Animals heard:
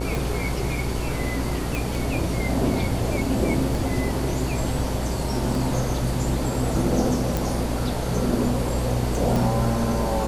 Yellow-backed Oriole